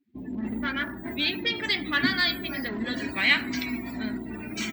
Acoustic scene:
cafe